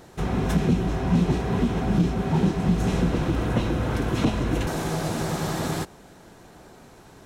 India Train Ride 2 (Diesel Engine, sounds inside while riding, Whistle)
India, sounds from inside a train while on the way. You hear the diesel engine, the usual rattling, and the whistle from the locomotive.
Diesel, Engine, India, inside, Locomotive, Motor, Public, rattling, Ride, sounds, Train, Travel, Whistle